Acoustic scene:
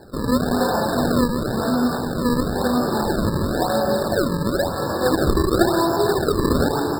subway station